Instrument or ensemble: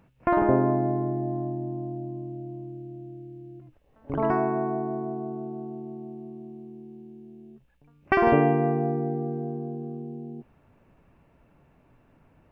electric guitar